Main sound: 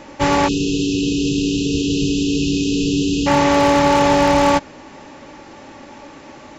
fan